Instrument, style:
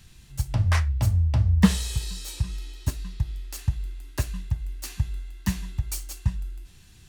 drum kit, latin